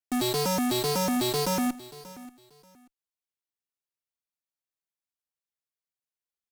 8 bit arpeggio 001 minor 120 bpm triangle 012 B1
loops, loop, 8, music